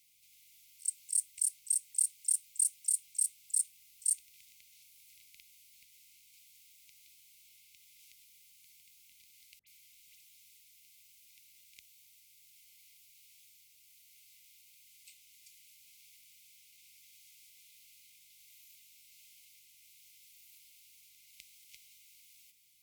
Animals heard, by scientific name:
Pholidoptera macedonica